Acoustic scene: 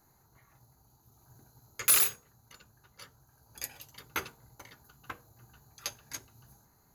kitchen